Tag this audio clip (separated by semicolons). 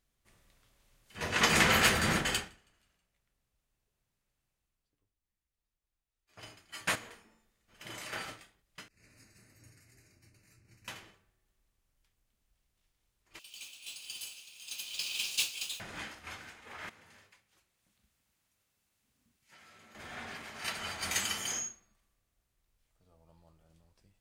drags; heavy; metal